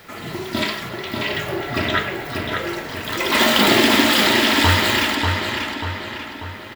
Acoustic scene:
restroom